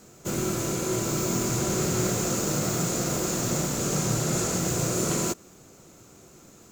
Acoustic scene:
elevator